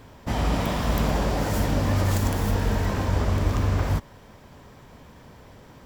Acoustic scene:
street